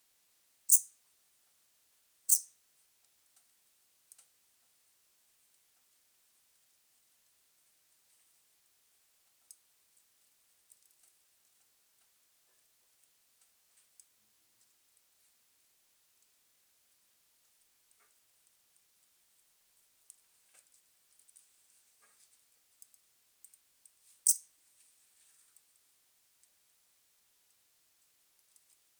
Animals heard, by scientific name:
Eupholidoptera megastyla